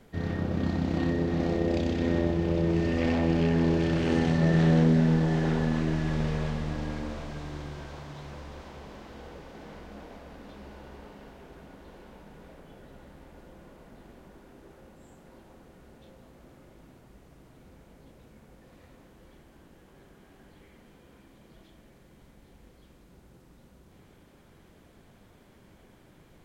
A helicopter passes above my house around five o'clock p.m. on the sixteenth of June 2007 in Amsterdam. Recorded with an Edirol cs-15 mic plugged into an Edirool R09,
street, noise, engine, field-recording, helicopter